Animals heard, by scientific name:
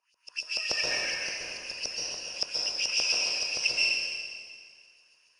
Dendropsophus minutus, Dendropsophus nanus, Leptodactylus podicipinus, Physalaemus albonotatus, Scinax fuscovarius